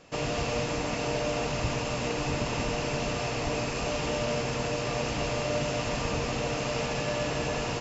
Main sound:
fan